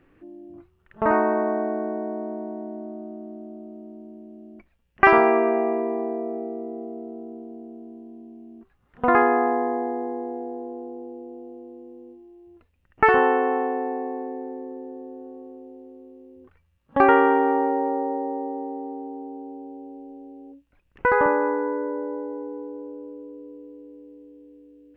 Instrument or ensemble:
electric guitar